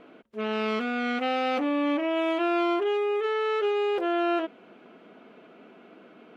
Sax Tenor - A minor
Part of the Good-sounds dataset of monophonic instrumental sounds.
instrument::sax_tenor
note::A
good-sounds-id::6257
mode::harmonic minor
Aminor, good-sounds, neumann-U87, sax, scale, tenor